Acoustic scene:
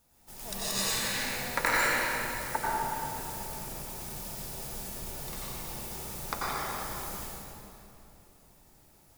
restaurant